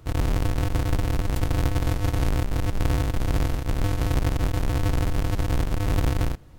This kind of generates random values at a certain frequency. In this example, the frequency is 200Hz.The algorithm for this noise was created two years ago by myself in C++, as an imitation of noise generators in SuperCollider 2.